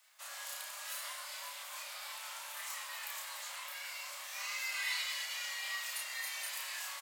COMMERCIAL CENTER HERON CITY GENERAL AMBIENCE BARCELONA
Commercial Centre Heron City in Barcelona Catalunya
shopping, kids, people, playing, commercial, centre, ambience